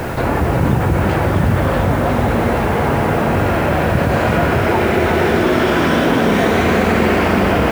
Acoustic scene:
street